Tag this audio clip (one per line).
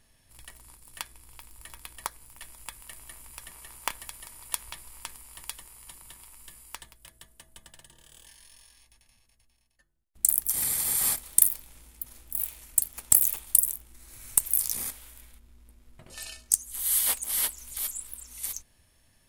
hiss
Water
heat
sizzle
steam